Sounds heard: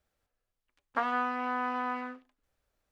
trumpet, brass instrument, musical instrument, music